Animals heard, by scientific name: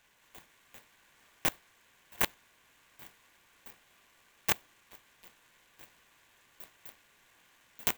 Poecilimon zimmeri